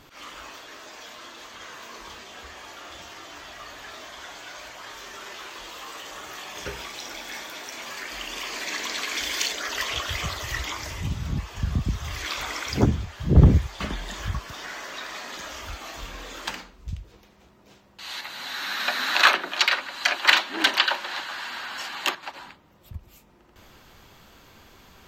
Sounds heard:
door open close, running water